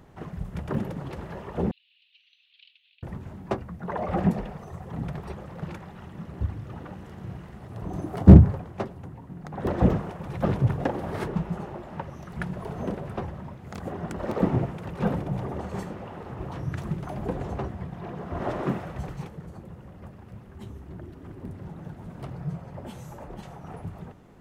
This is the sound from my bunk sailing across the atlantic on a sailing ship.